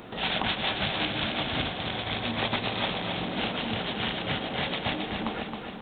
20060614.cheek.scratching.02
sound made scratching my (hairy) cheeks. Sennheiser ME66 >Shure FP24 > iRiver H120 (rockbox) / rascándome mi peluda cara
body, hair, scratching, unprocessed